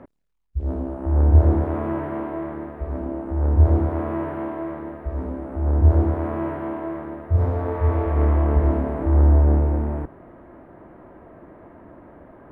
Horribly distorted horn sound
horn, processed, gloomy